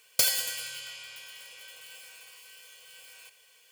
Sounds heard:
hi-hat, cymbal, percussion, musical instrument, music